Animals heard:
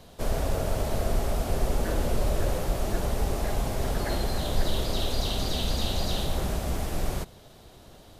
Ovenbird, Red-winged Blackbird